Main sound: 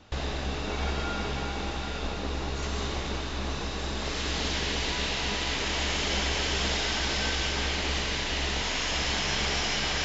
fan